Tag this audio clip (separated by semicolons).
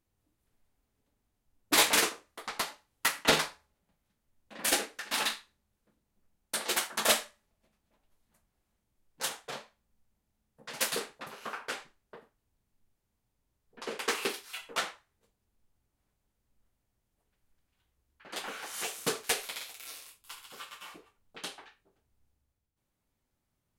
crush; crunch; rustle; plastic; movement; bottle; mic; Foley; sound-design; microphone; field-recording